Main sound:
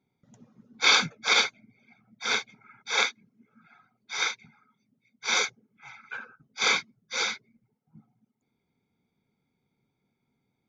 sniff